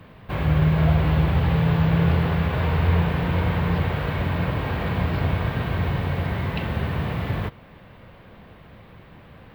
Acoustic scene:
residential area